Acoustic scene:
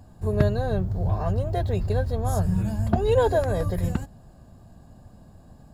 car